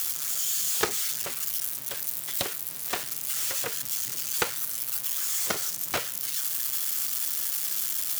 This is the sound of a person moving back and forth while sitting on an old dining room chair.